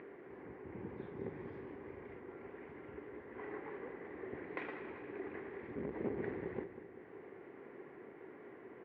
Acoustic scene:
residential area